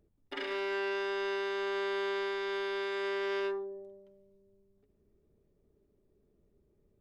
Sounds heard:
bowed string instrument, musical instrument, music